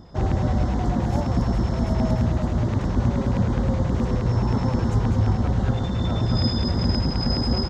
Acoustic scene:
subway